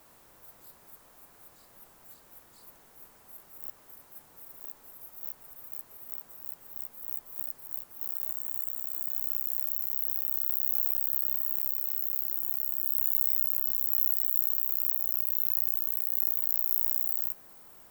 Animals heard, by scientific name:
Stenobothrus rubicundulus